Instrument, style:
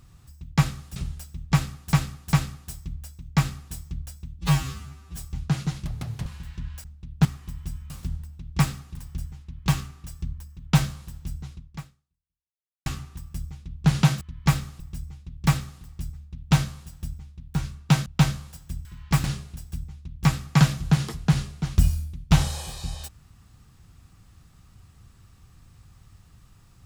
drum kit, rock